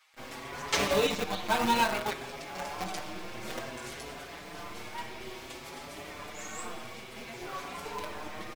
street Old Havana busy activity and small motor nearby +motorcycle rev start Havana, Cuba 2008
Old, activity, motorcycle, Havana, Cuba, field-recording, busy, street